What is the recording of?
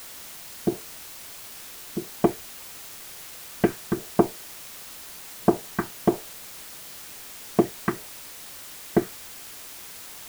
Knocking with knuckles. Recorded with a Blue Yeti.